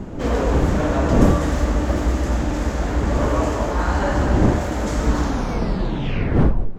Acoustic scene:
subway station